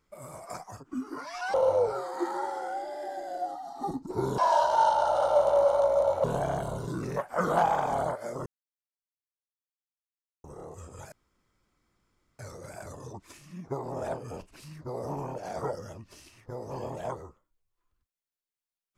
Zombie Monster growl and scream
Zombie sounds with some pitch filters and dehumanisation effects
agony, anger, angry, growl, horror, mad, monster, rage, roar, torment, voice, yell